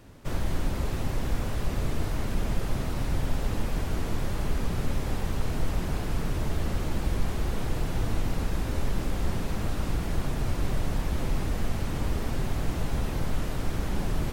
Waterfall 300 Sec, Half Size
Waterfall (designed / synthesized).